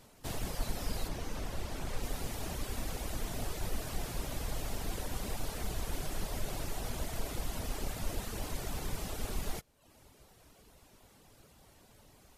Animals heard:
Black-throated Blue Warbler